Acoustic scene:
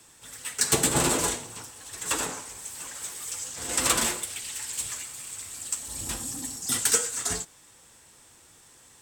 kitchen